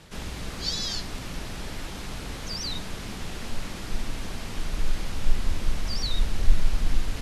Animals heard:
Hawaii Amakihi